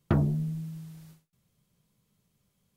Tape Hand Drum 12
Lo-fi tape samples at your disposal.
tape, mojomills, hand, lo-fi, vintage, collab-2, Jordan-Mills, drum, lofi